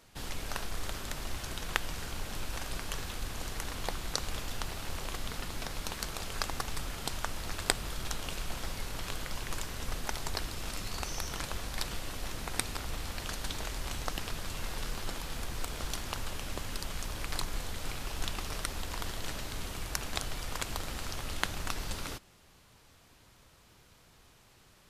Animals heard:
Black-throated Green Warbler